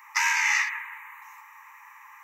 Most likely a crow (slight chance it was a raven) doing it's thing. Fadein/out applied. (Edited in Audacity)
Zoom H2n, XY mode